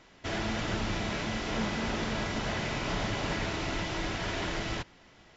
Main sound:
fan